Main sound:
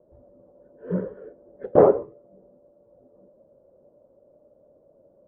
sneeze